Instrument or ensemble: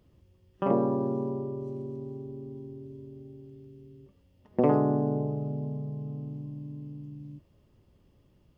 electric guitar